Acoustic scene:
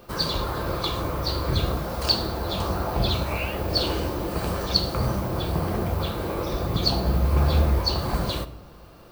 park